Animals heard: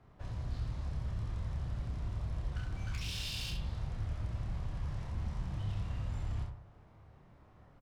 Red-winged Blackbird